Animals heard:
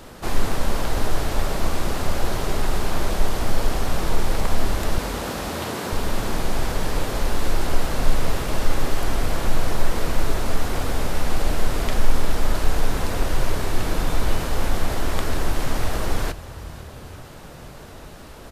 Hermit Thrush